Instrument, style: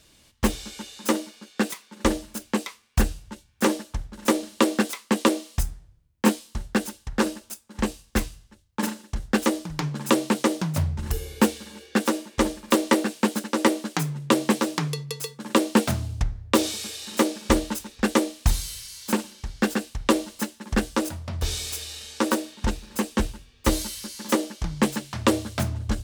drum kit, neworleans